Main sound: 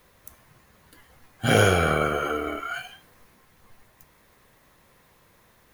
sigh